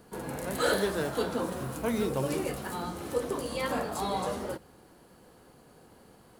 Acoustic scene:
cafe